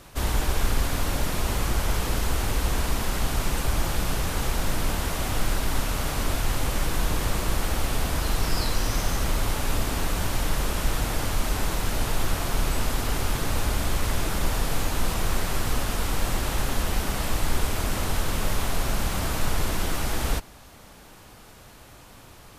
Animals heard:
Black-throated Blue Warbler, Blackburnian Warbler